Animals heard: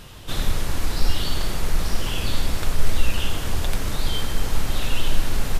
Red-eyed Vireo